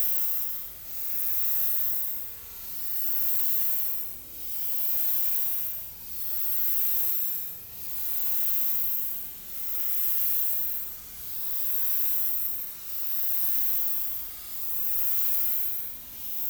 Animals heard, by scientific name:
Anabrus simplex